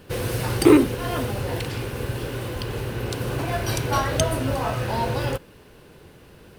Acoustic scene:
restaurant